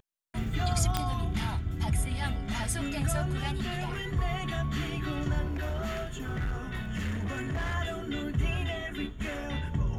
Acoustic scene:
car